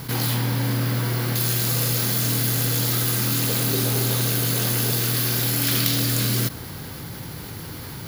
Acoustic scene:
restroom